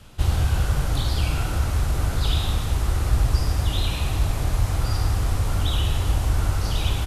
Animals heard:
Red-eyed Vireo